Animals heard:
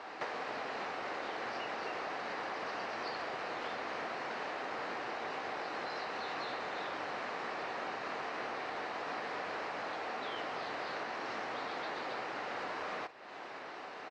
Dusky Flycatcher, Fox Sparrow, Mountain Chickadee